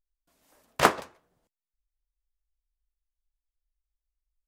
dropping books
class, intermediate, sound